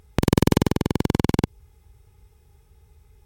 APC-LowClicker1
noise, Lo-Fi, glitch, APC, drone, diy, Atari-Punk-Console